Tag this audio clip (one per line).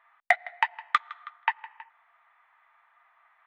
electronic
loop
slap
delay